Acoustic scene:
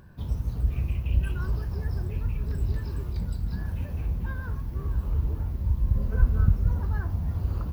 park